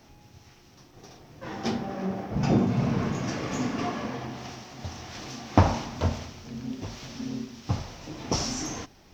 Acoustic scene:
elevator